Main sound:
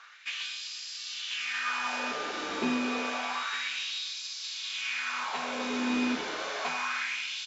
slide rail